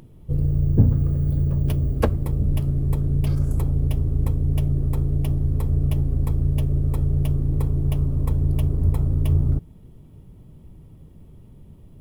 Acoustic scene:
car